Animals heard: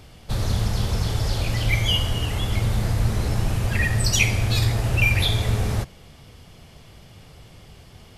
Gray Catbird